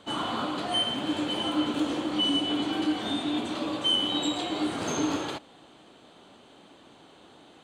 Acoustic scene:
subway station